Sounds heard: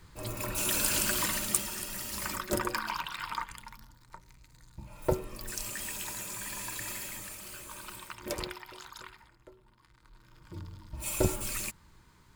sink (filling or washing), water tap and faucet, domestic sounds and home sounds